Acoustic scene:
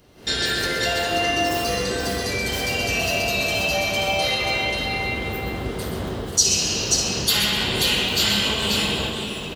subway station